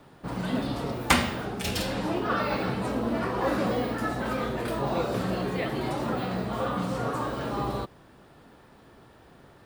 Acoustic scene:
crowded indoor